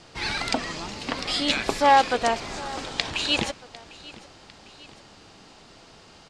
newjersey OC bwpizzaloop
Loopable snippets of boardwalk and various other Ocean City noises.
loop, ocean-city, field-recording